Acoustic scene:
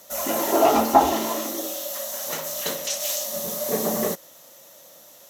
restroom